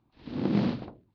The sound of a microphone being dragged across a glossy poster on top of textured wallpaper.